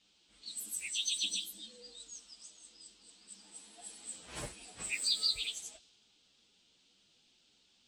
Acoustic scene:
park